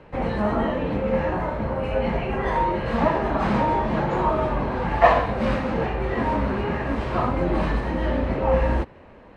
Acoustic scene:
cafe